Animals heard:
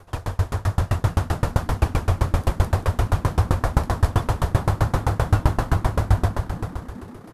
Red-eyed Vireo